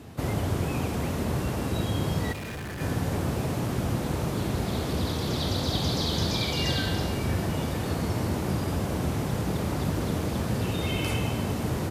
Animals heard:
Hermit Thrush, Ovenbird, Rose-breasted Grosbeak, Wood Thrush